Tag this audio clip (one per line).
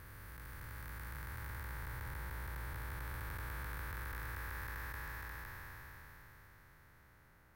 boss
business
clicking
computer
corporate
hacking
keyboard
keys
keytype
laptop
mac
office
typing
work
writing